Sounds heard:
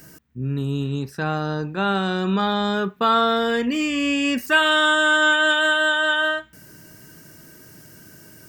singing, human voice